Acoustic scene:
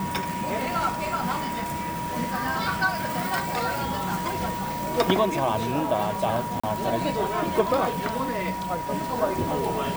restaurant